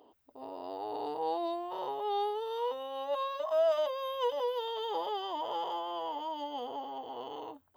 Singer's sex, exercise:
female, scales